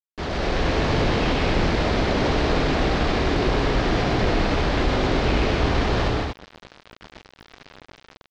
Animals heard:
Veery